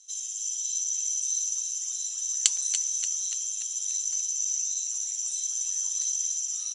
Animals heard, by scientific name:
Leptodactylus fuscus